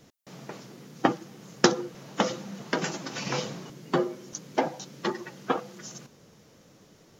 Footsteps on stairs 01
Walking up and down metal stairs.